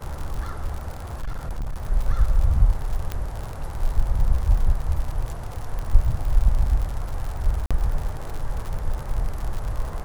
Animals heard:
American Crow